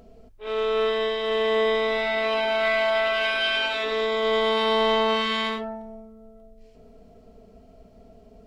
Violin - A3 - bad-timbre
Part of the Good-sounds dataset of monophonic instrumental sounds.
instrument::violin
note::A
octave::3
midi note::45
good-sounds-id::3826
Intentionally played as an example of bad-timbre
single-note, multisample, neumann-U87, good-sounds, A3, violin